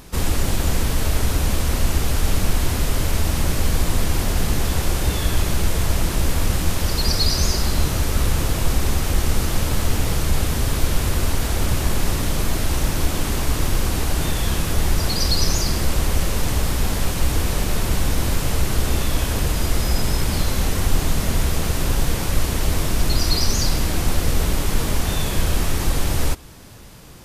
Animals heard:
Black-throated Green Warbler, Blue Jay, Magnolia Warbler